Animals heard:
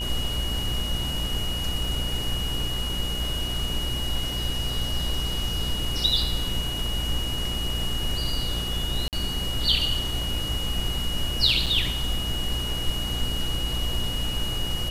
Blue-headed Vireo, Eastern Wood pewee, Ovenbird